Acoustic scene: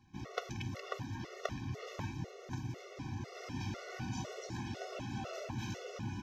crowded indoor